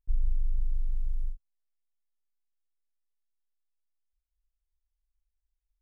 A hand slapping a piece of metal, a variation.